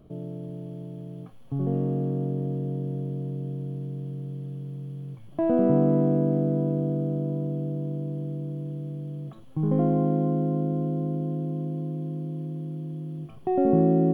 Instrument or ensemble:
electric guitar